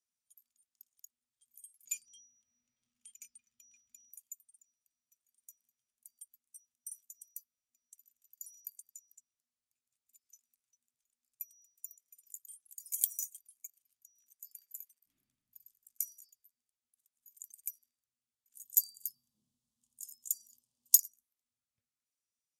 tinkling dog tags